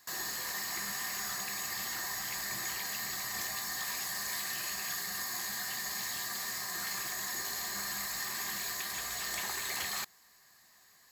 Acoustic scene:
restroom